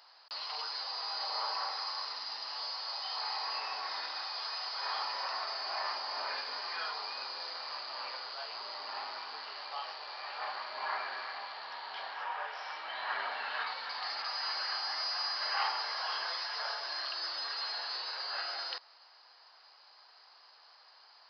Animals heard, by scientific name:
Neocicada hieroglyphica